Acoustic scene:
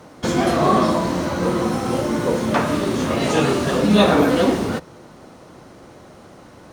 crowded indoor